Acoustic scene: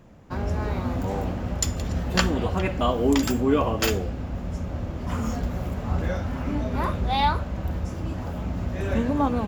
restaurant